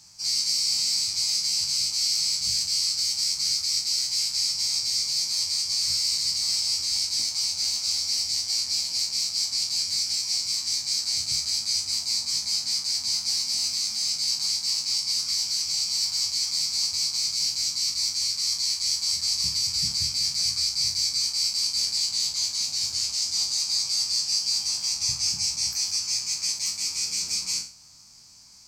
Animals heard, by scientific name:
Cicada orni